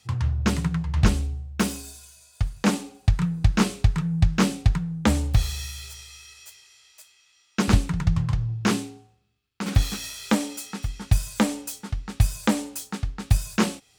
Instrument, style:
drum kit, jazz